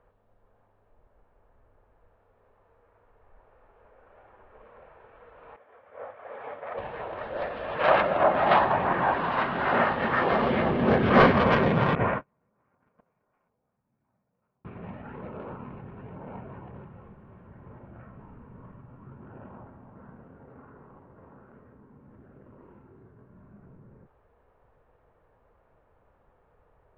Field recording: two F16 fighter jets taking off from runway at Leeuwarden airbase Netherlands.
aeroplane, aircraft, F16, fighter, fighter-jet, flying, jet, military, plane, take-off, takeoff